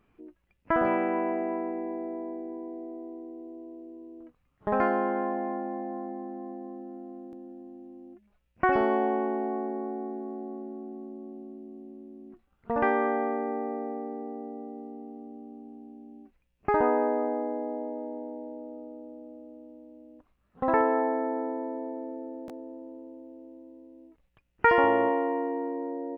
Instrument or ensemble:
electric guitar